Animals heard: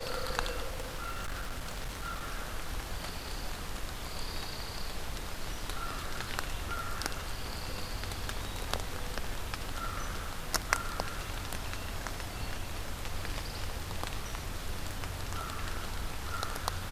American Crow, Black-throated Green Warbler, Pileated Woodpecker, Pine Warbler, Red-breasted Nuthatch